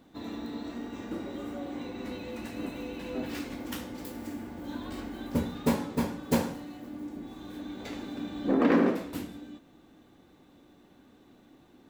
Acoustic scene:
cafe